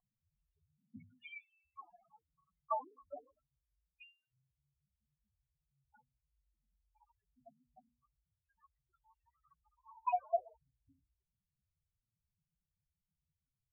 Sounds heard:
cutlery dishes